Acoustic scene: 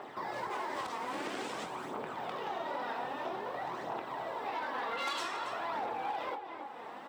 residential area